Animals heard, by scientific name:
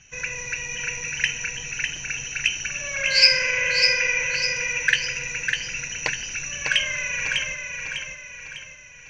Dendropsophus minutus, Leptodactylus podicipinus, Physalaemus albonotatus